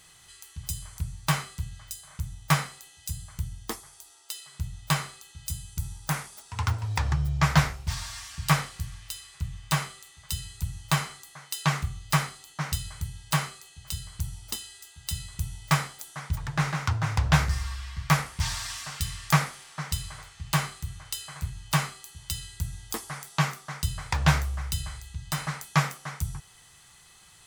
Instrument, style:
drum kit, funk